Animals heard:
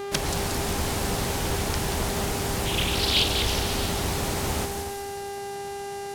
Hermit Thrush